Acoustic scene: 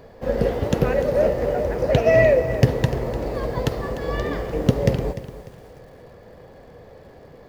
park